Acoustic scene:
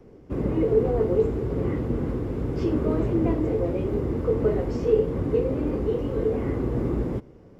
subway